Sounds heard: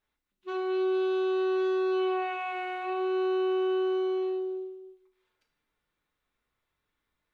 wind instrument and woodwind instrument, musical instrument, music